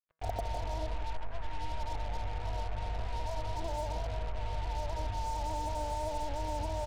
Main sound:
mosquito